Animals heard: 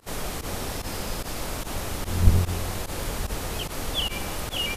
American Robin, Orange-crowned Warbler